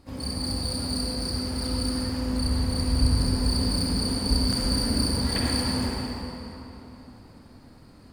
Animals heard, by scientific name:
Gryllus campestris